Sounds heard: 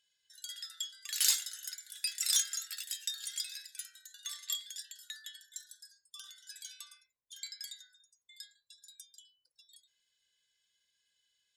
wind chime, chime, bell